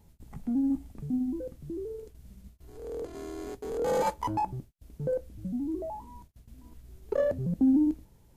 Computer Noises Creep
Created by reversing and forwarding through a Sony Vegas audio file.
audio, computer, digital, electronic, machine, robot